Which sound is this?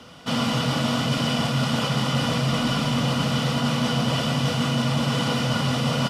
Kettle Boiling
The sound of a kettle coming to the boil and clicking off.